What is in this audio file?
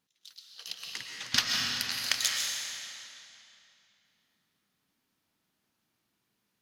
Unlocking a door with a key. Sound recorded by me.